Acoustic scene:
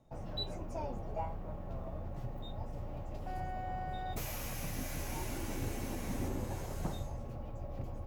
bus